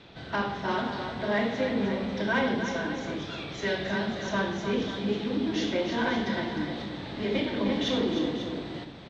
Berlin mainstation april18th2010a
Arriving and departing trains and announcements at Berlin main station, lower deck. Zoom H2
announcement, train, station